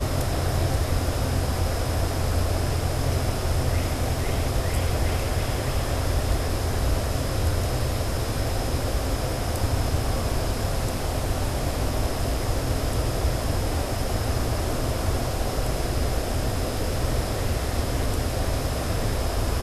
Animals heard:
Northern Cardinal